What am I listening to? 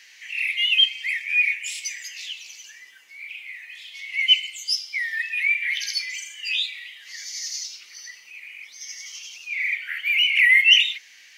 Birds in the morning in small town (cleaned and looped verison)
Mic: AKG P420 Interface: Presonus studio 18|10
Recorded through window in my room in Piotrkow Trybunalski (Poland).
I cut out cleanest fragments from files I previously uploaded and do some noise reducing.
field-recording, small, birds, morning, loop